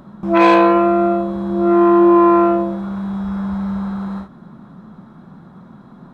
Heavy wrought-iron cemetery gate opening. Short sample of the groaning sound of the hinges as the gate is moved. Field recording which has been processed (trimmed and normalized).